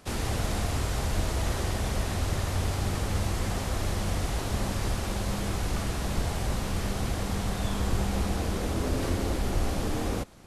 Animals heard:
Blue Jay